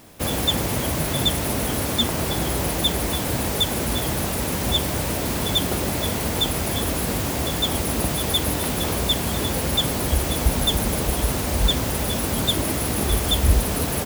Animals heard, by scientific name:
Eugryllodes pipiens